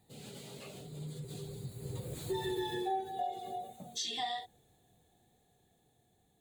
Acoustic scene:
elevator